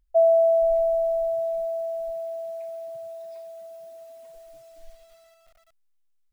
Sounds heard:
keyboard (musical), musical instrument, music